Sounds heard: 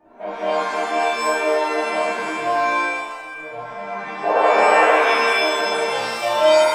brass instrument, musical instrument, music